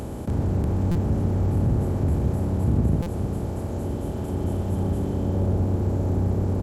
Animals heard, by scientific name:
Yoyetta celis